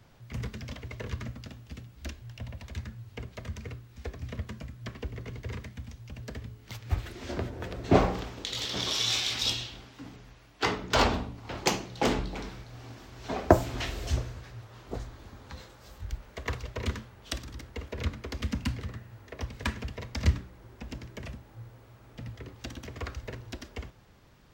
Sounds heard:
keyboard typing, window open close